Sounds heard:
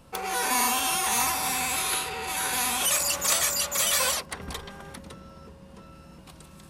printer, mechanisms